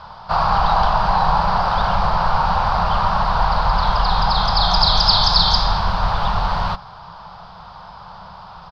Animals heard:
Ovenbird, Red-eyed Vireo